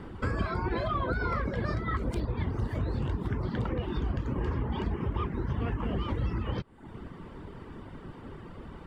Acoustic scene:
park